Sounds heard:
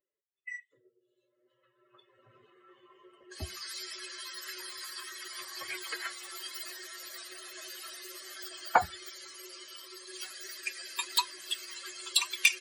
cutlery dishes, microwave, running water